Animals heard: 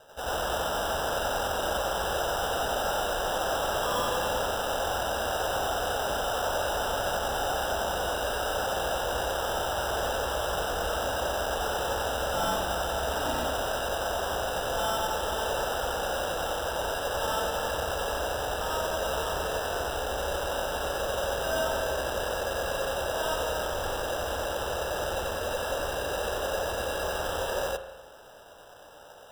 Canada Goose